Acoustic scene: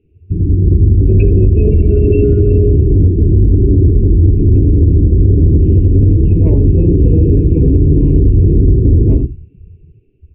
car